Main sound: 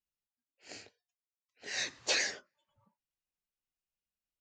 sneeze